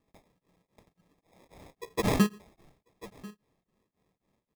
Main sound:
cough